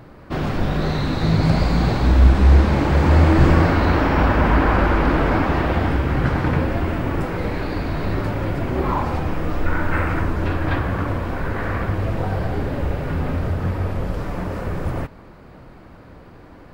street ambient low traffic 1
ambience, street